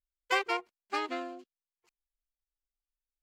DM 150 F# SAX LINE
Jungle, reggae, DuB, roots, onedrop, HiM, rasta